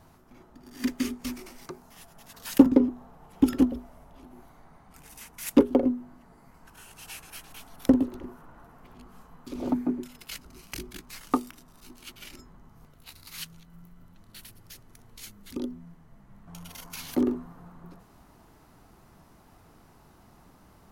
Apples slicing
Foley used as sound effects for my audio drama, The Saga of the European King. Enjoy and credit to Tom McNally.
This is a succession of sounds of me cutting up a raw apple with an almost sharp knife above a chopping board. There's an interesting wrenching / tearing sound of the cellulose fibres separating and a jaunty bomp as they fall onto the board. The sounds can be useful for SFX of breakages, scrapes and organic monster sounds. Would probably sound interesting when slowed down. The track needs some cleaning up as some traffic sounds are audible in the background.